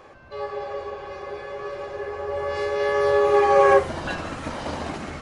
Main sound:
train